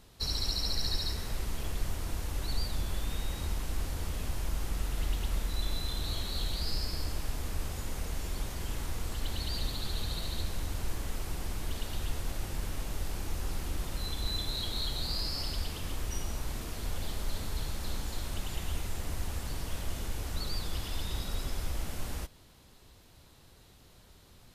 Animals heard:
Black-throated Blue Warbler, Blackburnian Warbler, Eastern Wood pewee, Ovenbird, Pine Warbler, Red-eyed Vireo